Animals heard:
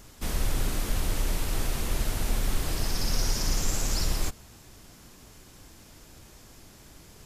Golden-crowned Kinglet, Northern Parula